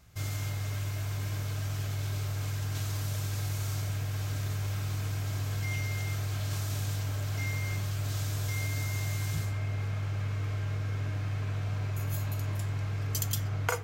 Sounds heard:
cutlery dishes, phone ringing, running water